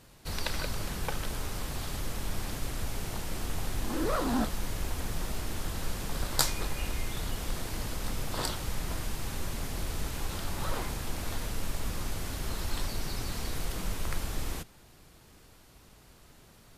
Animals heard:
Swainson's Thrush, Yellow-rumped Warbler